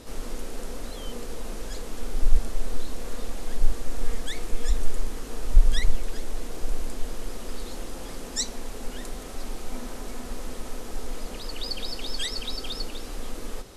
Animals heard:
Hawaii Amakihi